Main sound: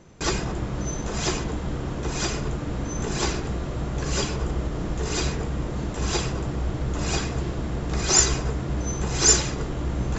slide rail